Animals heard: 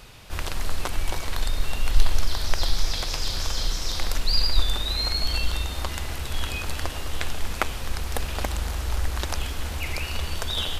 Eastern Wood pewee, Hermit Thrush, Ovenbird, Scarlet Tanager